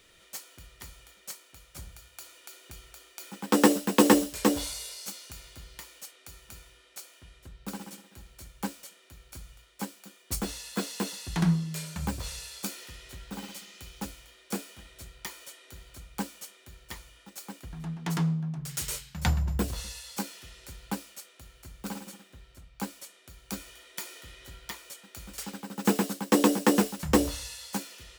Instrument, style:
drum kit, latin